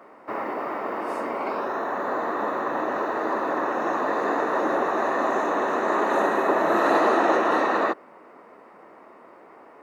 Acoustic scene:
street